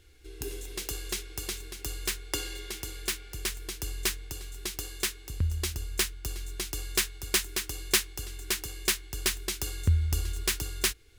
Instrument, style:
drum kit, afrocuban